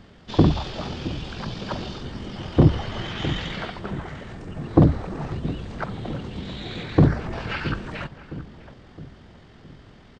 Zone B 171224 VARANASI 02
mixing of three tracks around a ceremony on the banks of the Ganges in Benares (India)
boats, ceremony, river